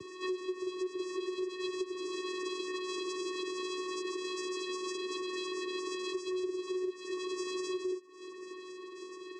garden warbler 2007 04 25
Garden warbler (sylvia borin) singing at the edge of a forest near Cologne, Germany.Vivanco EM35 over preamp into Marantz PMD 671.
ambient, bird, birdsong, field-recording, forest, garden-warbler, nature, spring